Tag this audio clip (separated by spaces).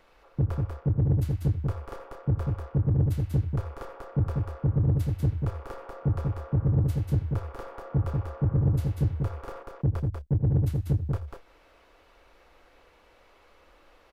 produccion techno dance house sintetizador loop experimental